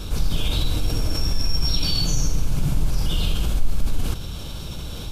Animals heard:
Black-throated Green Warbler, Eastern Wood pewee, Red-eyed Vireo